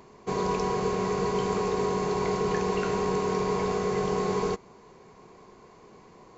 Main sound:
pump